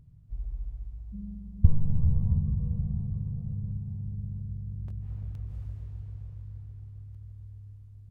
creepy spooky haunted dark deep void black darkness